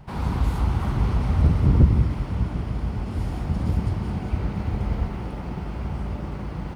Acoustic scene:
street